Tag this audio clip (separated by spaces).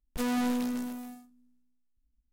analogue bitcrushed circuitbending distorted glitch percussion pianola snare snare-drum toy